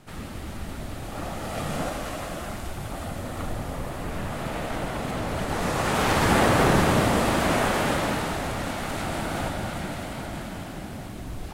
Coloane HacsaBeach 4 50
Hacsa Beach Coloane Macau